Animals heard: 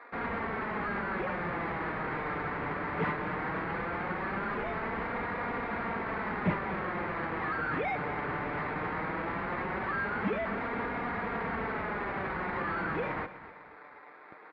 Hawaii Amakihi